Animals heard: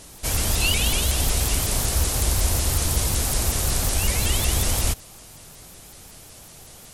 Wood Thrush